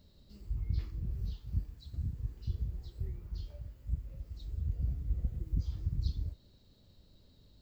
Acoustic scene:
park